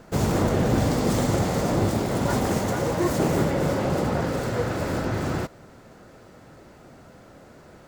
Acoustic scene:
subway